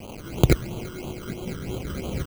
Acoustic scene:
subway